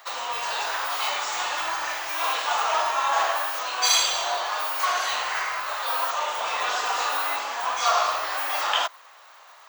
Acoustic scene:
crowded indoor